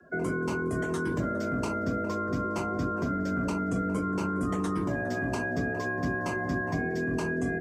15JUN2020 ModBox Sample Recording
This recording is an organization of various loops created using ModBox.
The original ModBox project can be accessed and freely edited here:
(visible link has been shortened for ease of use, click the link to access the project)
sample, music, electronic, loop, chiptune, melody, beatbox, modbox, retro, 8bit, 8-bit